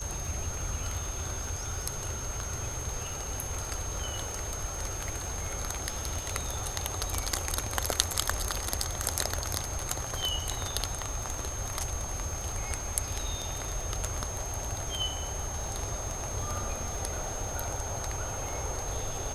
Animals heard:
Canada Goose, Red-winged Blackbird, Solitary Sandpiper